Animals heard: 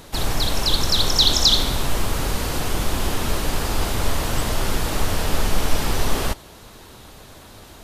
Ovenbird